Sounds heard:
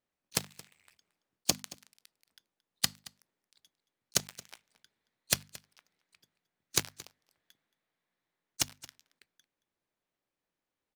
fire